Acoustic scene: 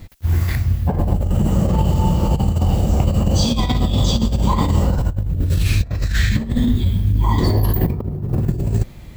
elevator